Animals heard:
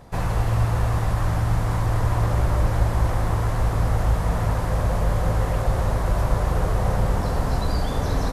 American Goldfinch